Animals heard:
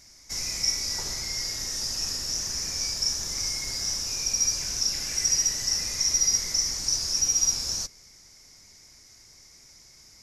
Black-faced Antthrush, Buff-breasted Wren, Elegant Woodcreeper, Hauxwell's Thrush, Plumbeous Antbird